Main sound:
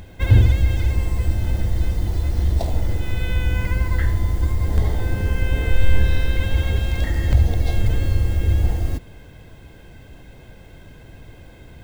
mosquito